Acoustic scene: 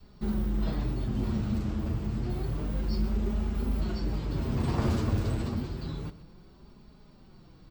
bus